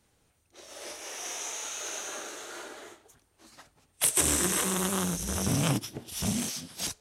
balloon fun 1
Blowing a toy balloon and deflating it again by letting the air escape through the mouth piece pressing it a little bit, thus producing a very "human" noise.